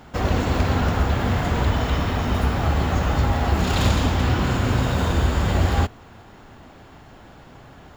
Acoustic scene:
subway station